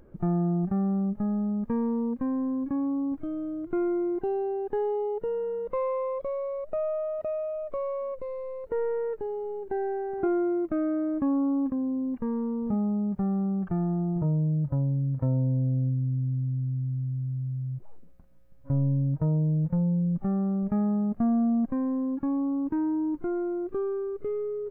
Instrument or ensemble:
electric guitar